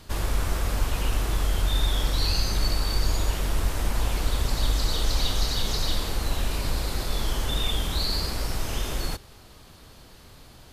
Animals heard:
Black-throated Blue Warbler, Black-throated Green Warbler, Ovenbird, Red-eyed Vireo